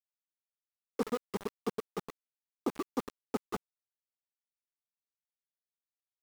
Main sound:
cough